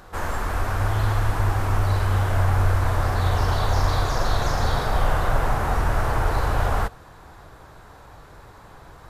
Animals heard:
Blackburnian Warbler, Ovenbird, Red-eyed Vireo